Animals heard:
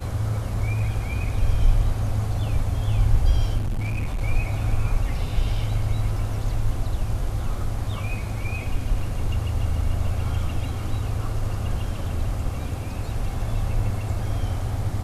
Blue Jay, Northern Cardinal, Northern Flicker, Red-winged Blackbird, Tufted Titmouse